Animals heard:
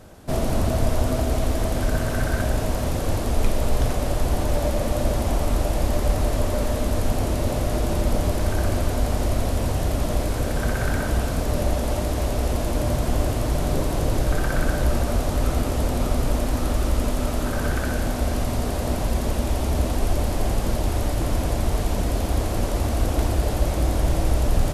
Downy Woodpecker